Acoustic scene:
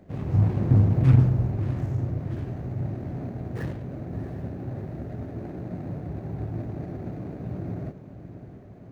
elevator